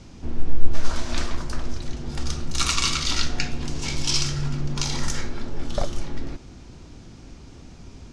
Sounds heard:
chewing and mastication